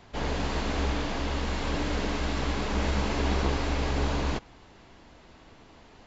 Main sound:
fan